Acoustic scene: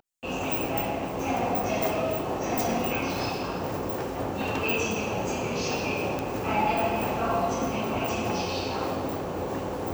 subway station